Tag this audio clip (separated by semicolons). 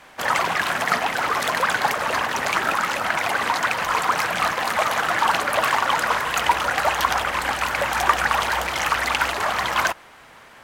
water; Current; brook; Rivers